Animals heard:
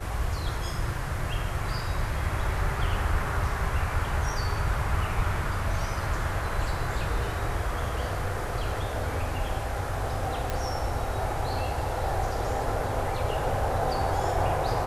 American Crow, Gray Catbird